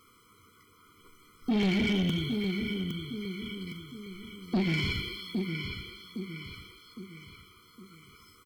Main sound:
sigh